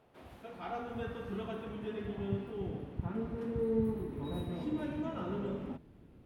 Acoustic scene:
subway station